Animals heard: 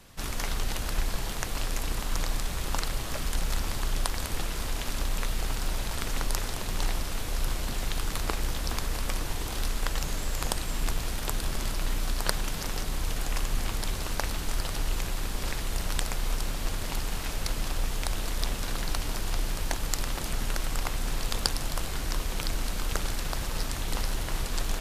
Black-and-white Warbler